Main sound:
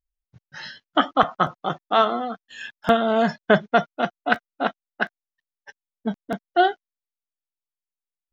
laughter